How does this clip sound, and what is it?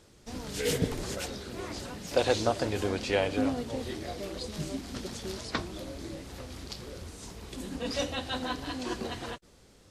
star trek5
A trip to the movies recorded with DS-40 and edited with Wavosaur. Audience ambiance before the movie.